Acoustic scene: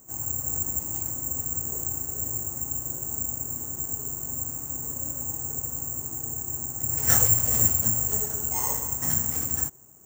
elevator